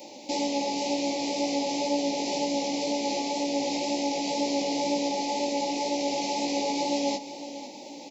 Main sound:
fan